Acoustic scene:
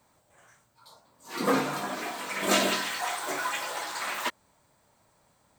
restroom